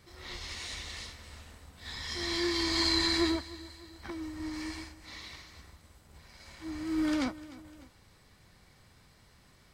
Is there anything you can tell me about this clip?
hurt/scared/tired/: moans, scared breathing
asleep, breathing, Dare-16, female, hurt, moan, moaning, moans, pain, scared, tired